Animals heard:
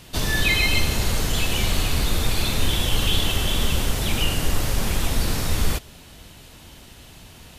Blackburnian Warbler, Eastern Wood pewee, Red-eyed Vireo, Veery, Wood Thrush